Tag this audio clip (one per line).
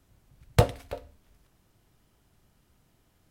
VideoGame
seaside